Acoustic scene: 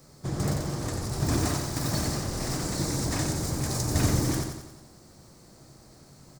bus